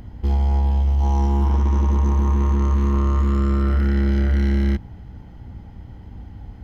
drone key-d
Slow drone played on a didgeribone, a sliding type didgeridoo.
Studio-Projects B-1 -> Sound Devices 722 -> slight processing including limiting in adobe audition.
didgeribone, didjeridu, drone, didgeridoo, d